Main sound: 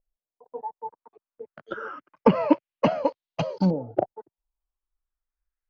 cough